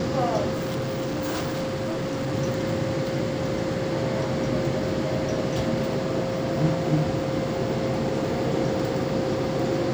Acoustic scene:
subway